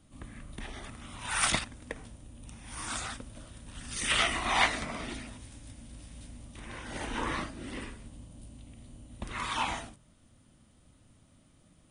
This is the lil' Wifey lathe & plastering the walls, or mixing creams, or ice skating...😁